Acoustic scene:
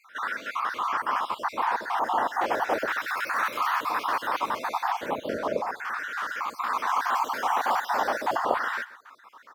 street